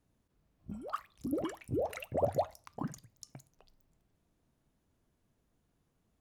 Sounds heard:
liquid